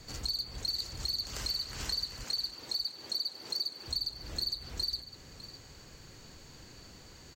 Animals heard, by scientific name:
Gryllus pennsylvanicus